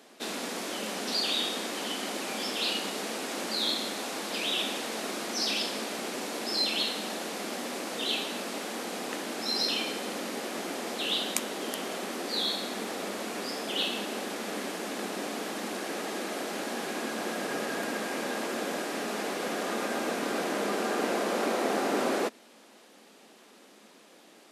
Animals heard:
Red-eyed Vireo